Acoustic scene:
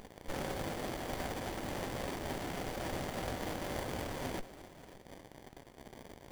restroom